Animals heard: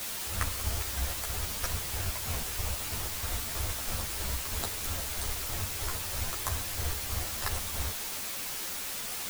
American Crow